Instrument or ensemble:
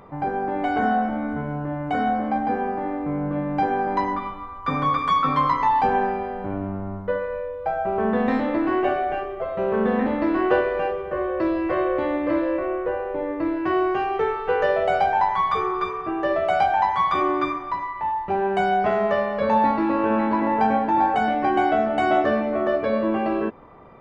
solo piano